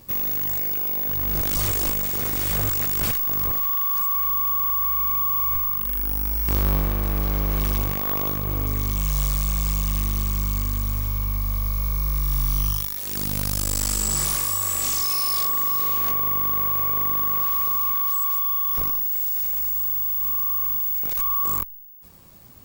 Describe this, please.
EM scan of a G4 powerbook. modulating noises and overtones. With sub audio to high frequency soundlayers. the sound changes drasticlly as the coil is being moved over the surface of the machine.
equipment: EM scanner, coil, Zoom H4
recorded in Dortmund at the workshop "demons in the aether" about using electromagnetic phenomena in art. 9. - 11. may 2008
em, noise, computer, powerbook